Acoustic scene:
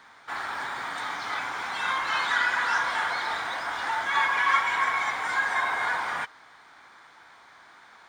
residential area